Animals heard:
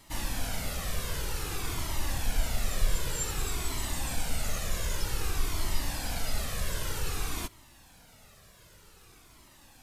Golden-crowned Kinglet, Mountain Chickadee, Yellow-rumped Warbler